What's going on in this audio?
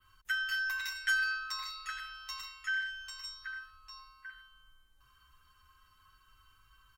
Door bell
opening, ringing, closing, doors